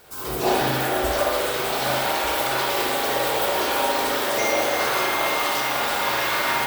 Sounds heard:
phone ringing, running water, toilet flushing